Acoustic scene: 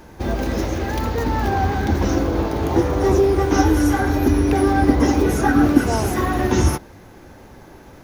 street